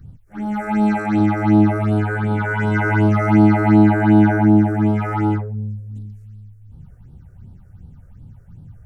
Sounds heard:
bowed string instrument, musical instrument, music